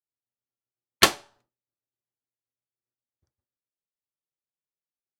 Snap Trap
Mouse trap snapping.
cheese, mouse, ouch, snap, trap